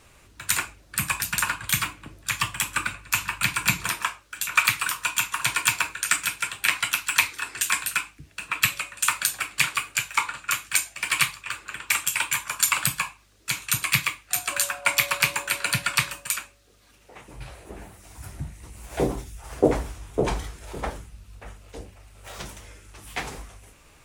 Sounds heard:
bell ringing, footsteps, keyboard typing